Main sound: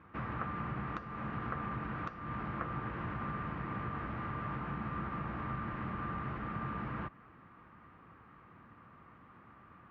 valve